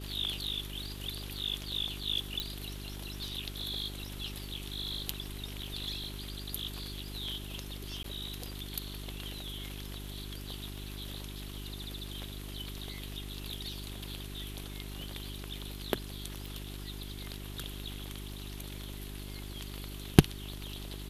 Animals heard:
Eurasian Skylark, Hawaii Amakihi